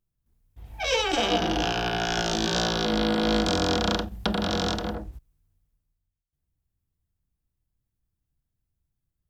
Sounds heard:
squeak, door, domestic sounds and home sounds